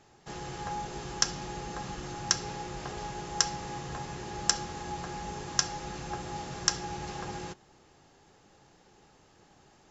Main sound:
valve